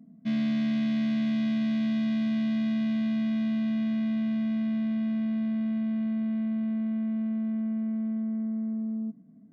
Dist Chr Arock 12th
Fretted 12th fret on the A (5th) string and the 14th fret on the D (4th) string. Down strum.